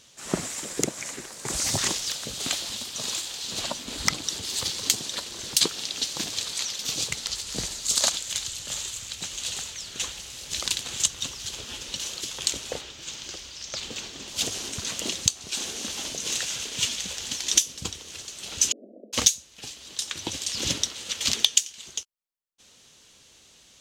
two man walking thou the bushes in madagascar